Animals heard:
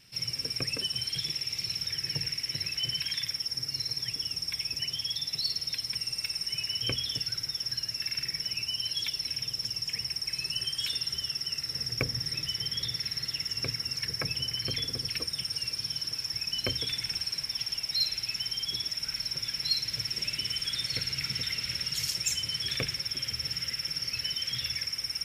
Dideric Cuckoo, Red-backed Scrub-Robin